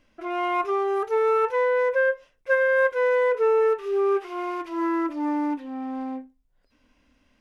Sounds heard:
wind instrument and woodwind instrument, musical instrument, music